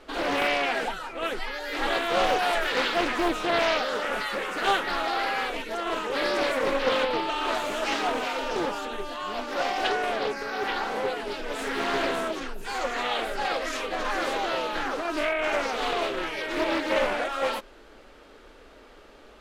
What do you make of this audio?
Crowd/Mob/Riot Noise (Voices Only) - 14 people, 2 minutes HENRY VI
A two minute section of angry mob/riot noise for a production of Henry VI Part 1, performed by Italia Conti 2nd year students in the Italia Conti sound studio.
Stereo pair recording of 14 voices (fairly even mixture of male/female) for 2 minutes, featuring shouting, grumbling, and general riot noise - with some specific references to the play (e.g. "Gloucester").
Raw, as recorded.
Don't mind where used, but would appreciate a comment as I'd be greatly interested as to what you used it for.
voices, chant, crowd, 1, angry, shakespeare, vi, noise, men, people, part, riot, stereo, women, henry, soundscape, mob, rioting, shouting